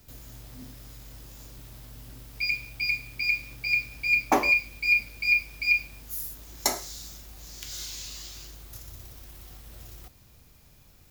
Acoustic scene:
kitchen